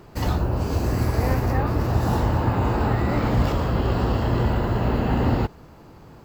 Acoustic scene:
street